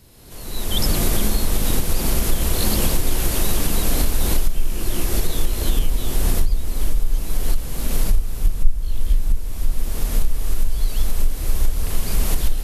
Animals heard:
Eurasian Skylark, Hawaii Amakihi